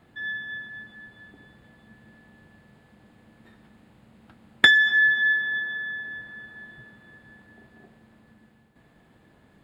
Piano C6 2 keer
In the rehearsal room stands a very detuned piano, the mechanism is out, I plucked the strings and recorded a couple. Here C6 string plucked. Recorded with Sony PCM D50.